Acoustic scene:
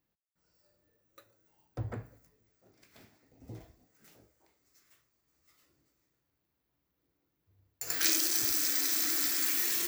restroom